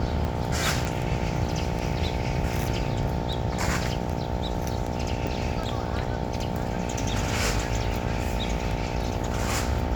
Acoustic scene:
park